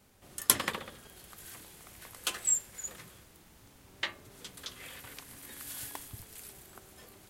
Opening and closing a gate 2
Opening and closing a gate.
creak, open, door, gate, hinge, opening-gate